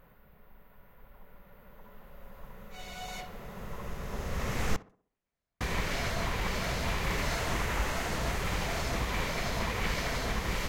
Sapsan high-speed train Moscow to Saint-Petersburg passing small train station, Moscow area OMNI mics
High-speed train named "Sapsan" that rides a route between Moscow & Saint-Petersburg passes small train station.
rail-road, high-speed, train, Moscow, express-train, doppler, Saint-Petersburg, by, Russia, Sapsan, rail, passenger-train, passing, pass